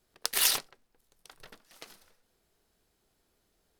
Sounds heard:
tearing